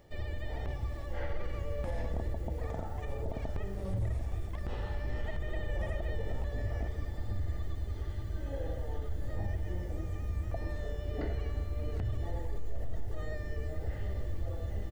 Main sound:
mosquito